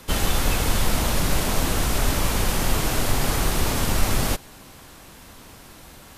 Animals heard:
Hermit Thrush